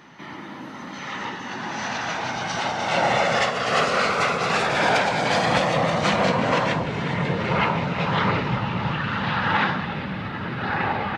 An FA18 aircraft coming in to land.